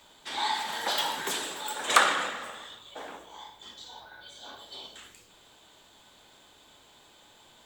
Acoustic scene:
elevator